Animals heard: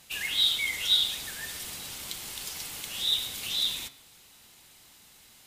Black-collared Apalis